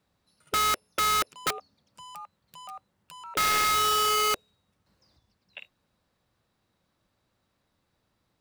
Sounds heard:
telephone, alarm